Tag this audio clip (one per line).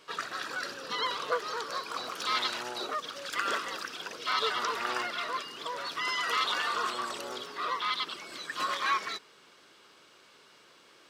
ambient
birds
field-recording
geese
goose
nature
reservoir
water